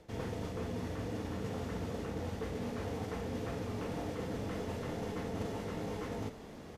field-recording old washing machine
field-recording, machine, old, work